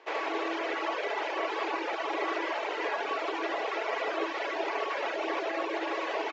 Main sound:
fan